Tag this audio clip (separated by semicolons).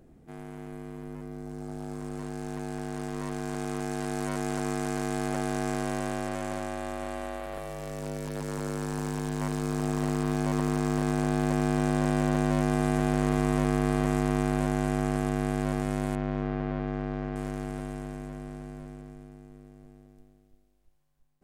experimental; sound-trip; sound-enigma; electronic